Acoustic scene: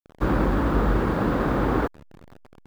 street